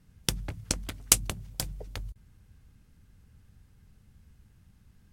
O som representa uma pessoa socando outra, e foi gravado com um microfone Condensador AKG C414
4maudio17, violence